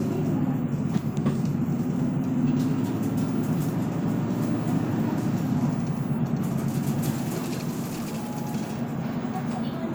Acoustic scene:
bus